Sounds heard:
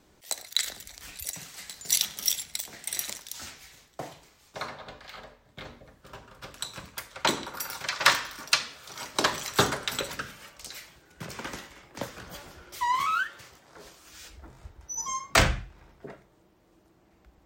door open close, footsteps, keychain